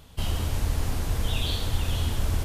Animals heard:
Red-eyed Vireo